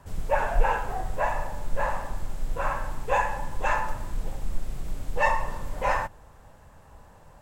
Urban Atmos with Dogs Darwin
Recorded in the tropical city of Darwin - Australia. A daytime urban atmos. Recorded with my Zoom 4n.
ambience, ambient, Atmos, atmosphere, australia, australian, birds, day, field-recording, insects, nature, tropical, tropics, urban